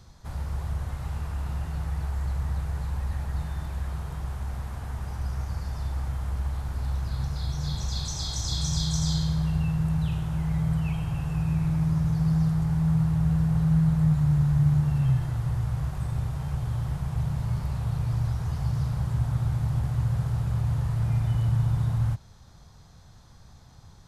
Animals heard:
Baltimore Oriole, Chestnut-sided Warbler, Northern Cardinal, Ovenbird, Wood Thrush